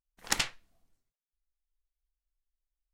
Page Turn 25
32/36 of Various Book manipulations... Page turns, Book closes, Page
magazine, newspaper, page, read, reading, turn